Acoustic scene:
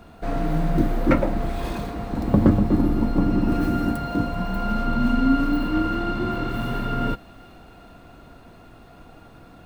subway